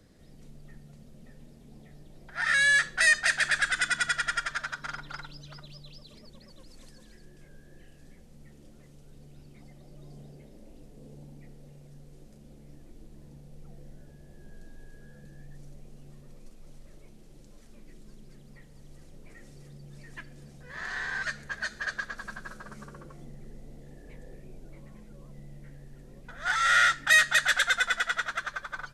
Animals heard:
Erckel's Francolin, Hawaii Amakihi